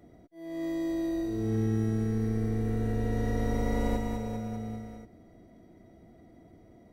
A metallic, eerie, and dark synthesiser sound.